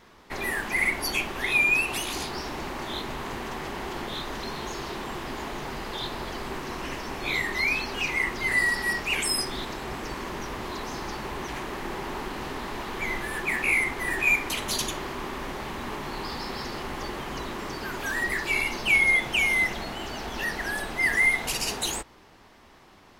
las ptaki szczawnica
Beautiful morning in Polish mountains - Pieniny - the sound of birds...
ambient, birds, birdsong, morning, peace, sing, spring, tweet, woods